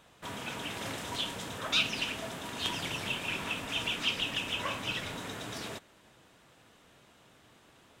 20160719 afternoon.rural.54
Afternoon ambiance in an orchard at a central Spanish country house: birds chirping and fluttering (mostly House Sparrow), sheep bells in background. Recorded near Madrigal de la Vera (Cáceres Province, Spain) using Audiotechnica BP4025 > Shure FP24 preamp > Tascam DR-60D MkII recorder.
orchard, field-recording, summer, bells